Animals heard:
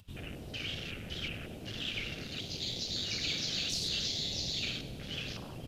Ovenbird, Red-eyed Vireo